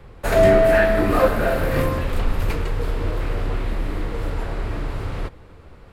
2100 AMB NewYork Subway Station inside
little ambience in OKM binaural from a subway station in new york